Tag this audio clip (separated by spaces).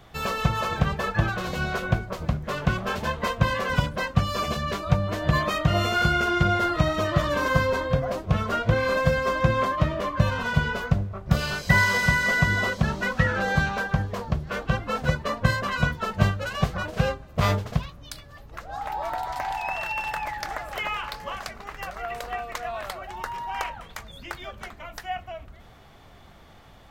Astana brass Kazakhstan musicians people Russian street street-music street-musician